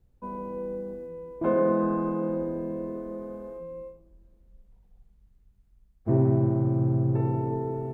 4. Lacuna - Jorge A
canción para fondear. song for a musci bed. recorded with alesis interfaz an shure microphone
canci, n, song